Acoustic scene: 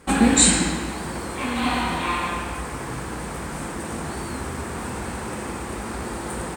subway station